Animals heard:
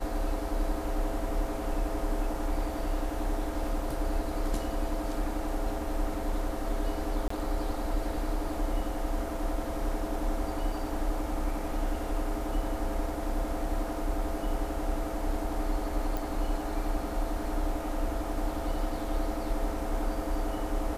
American Robin, Black-throated Green Warbler, Common Yellowthroat